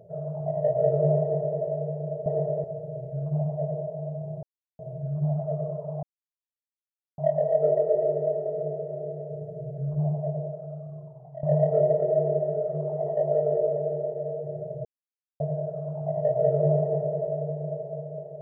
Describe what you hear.
Could be an undersea creature or alien type. I was imagining some sort of echolocation. Enjoy!
Made in FL Studio 10